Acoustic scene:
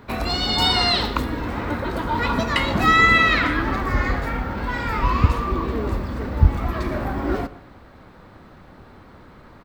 park